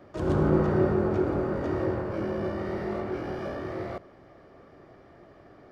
Creepy Loop SoundSmith
Hidden creatures making abominable noises in the shadows....
all original sounds looped for some fun!